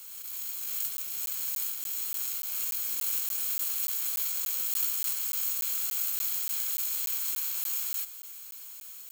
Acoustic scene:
restroom